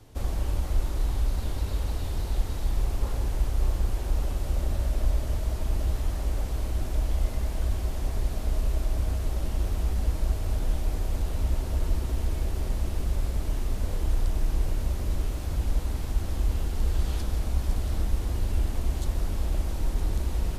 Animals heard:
Ovenbird